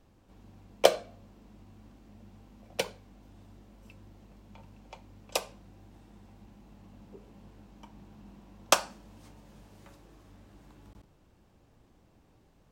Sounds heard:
footsteps, light switch